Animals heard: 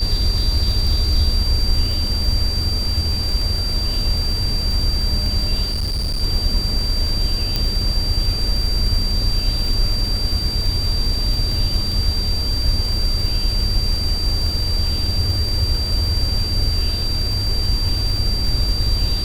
American Goldfinch, Ovenbird, Red-eyed Vireo